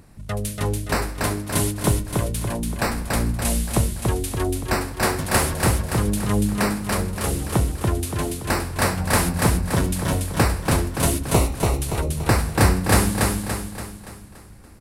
A happy synth loop in a 3/4 waltz.